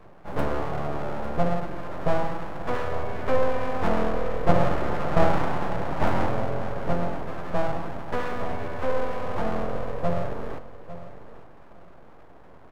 Distant Sad Piano
This piece has been used in the mobile app game "rop" - be sure to check it out!
A beautiful simple piano piece with reverb. Can be used in a variety of different movie scenes to add a very dramatic or sad feeling.
Recorded with a Tascam DR-40 and it's built-in stereo mic system.
dark, piano, huge, cry, dreamlike, echoing, distance, film, experience, sad, pro, gigantic, dream, away, reverb, enormous, movie, simple, cinema, distant, compact, psychedelic, far, echo